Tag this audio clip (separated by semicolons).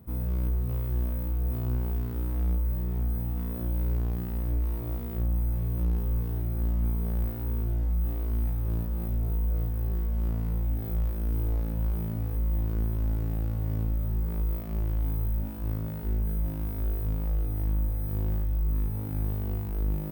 32030Hz; sawtooth; sweep; 32020Hz